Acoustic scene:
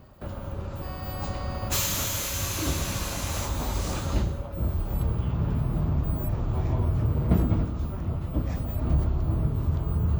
bus